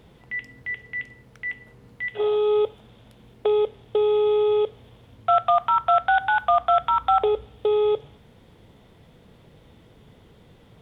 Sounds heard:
telephone, alarm